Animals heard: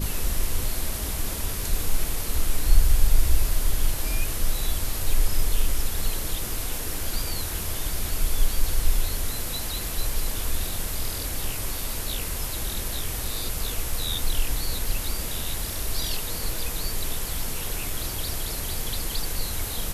Eurasian Skylark, Hawaii Amakihi